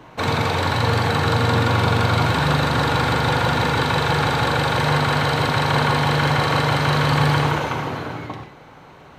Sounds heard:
idling, engine starting, engine